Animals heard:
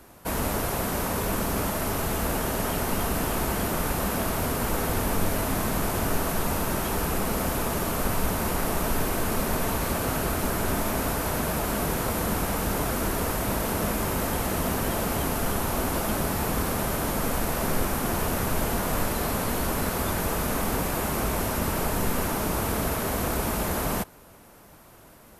Rock Wren